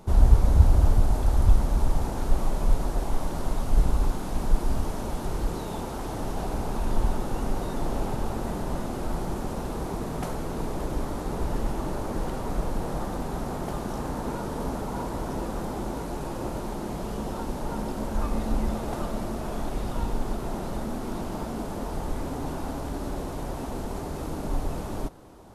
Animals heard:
Red-winged Blackbird